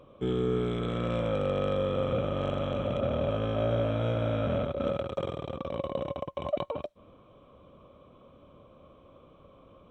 Weird Monster Noise
Monster, Noise, Weird